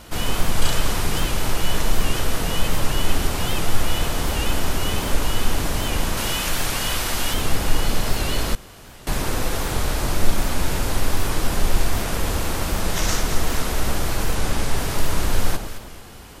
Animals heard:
Red-breasted Nuthatch, Yellow-rumped Warbler